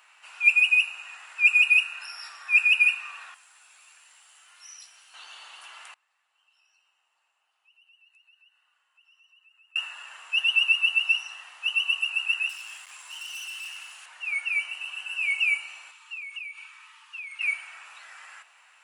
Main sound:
bird chirp